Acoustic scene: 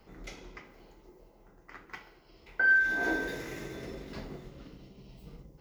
elevator